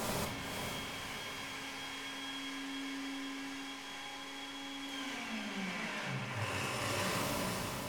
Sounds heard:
domestic sounds and home sounds